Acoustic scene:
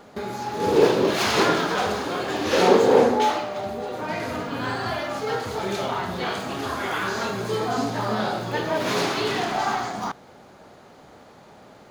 cafe